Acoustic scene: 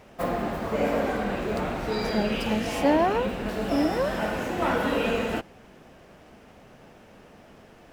subway station